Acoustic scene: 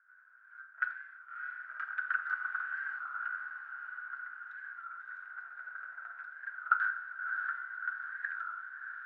kitchen